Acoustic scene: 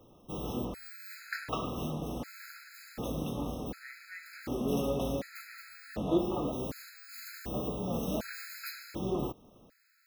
cafe